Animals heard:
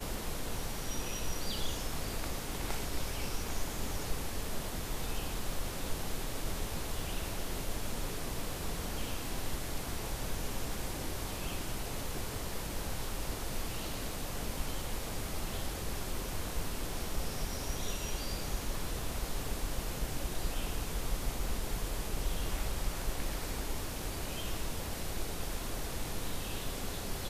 Black-throated Green Warbler, Northern Parula, Ovenbird, Red-eyed Vireo